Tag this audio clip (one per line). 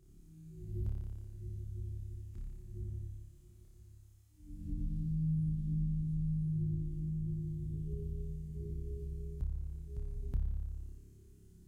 ambient
bass
cavern
cavernous
common
deep
disorder
effect
fx
inside
odds
reduct